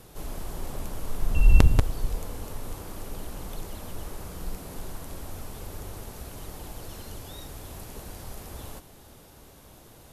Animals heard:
Hawaii Amakihi